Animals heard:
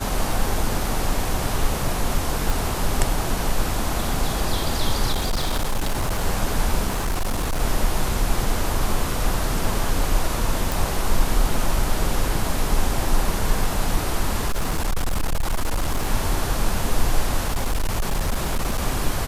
Ovenbird